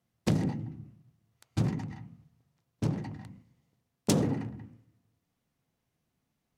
Vent Crawling
A simulation of the noise someone might make crawling through a vent.
-ME Studios
Action, Clang, Crawl, Metal, Steps, Vent